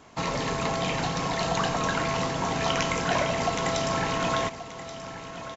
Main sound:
pump